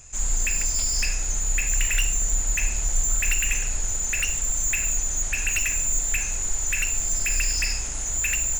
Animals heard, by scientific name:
Leptodactylus podicipinus